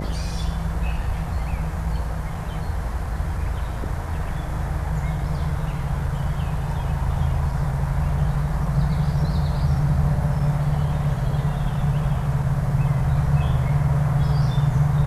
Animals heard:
Common Yellowthroat, Gray Catbird, Veery